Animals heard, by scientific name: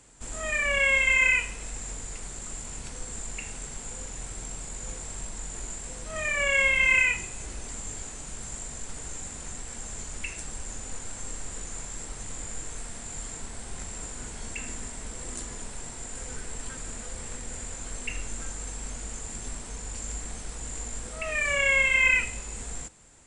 Leptodactylus podicipinus, Physalaemus albonotatus